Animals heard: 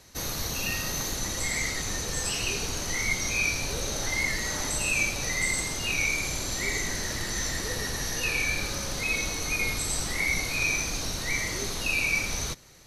Amazonian Motmot, Black-billed Thrush, Black-faced Antthrush, Buff-throated Woodcreeper